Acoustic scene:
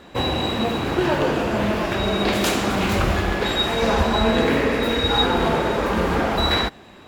subway station